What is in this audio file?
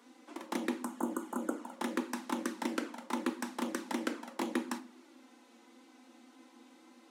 ethnic beat6
congas, ethnic drums, grooves